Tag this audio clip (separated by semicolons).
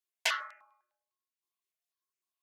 1-shot; tom; drum; velocity; multisample